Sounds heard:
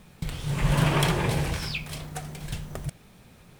sliding door, door, domestic sounds and home sounds